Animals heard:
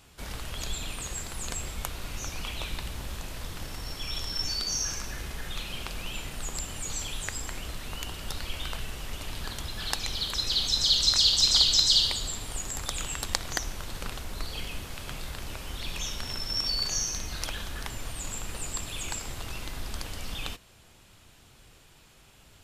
Black-throated Green Warbler, Blackburnian Warbler, Eastern Kingbird, Great Crested Flycatcher, Ovenbird, Red-eyed Vireo